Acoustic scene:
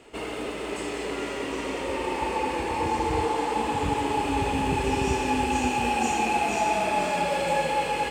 subway station